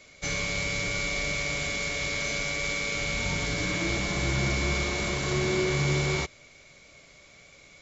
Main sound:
pump